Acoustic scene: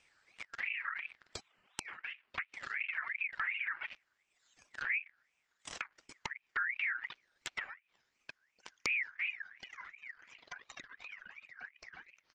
kitchen